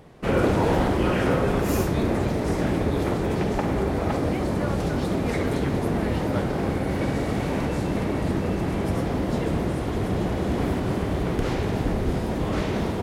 Some Moscow metro announcements from the escalator. Zoom H1
announcements, escalator, field-recording, metro, Moscow